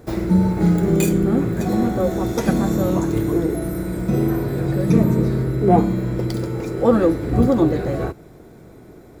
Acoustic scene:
crowded indoor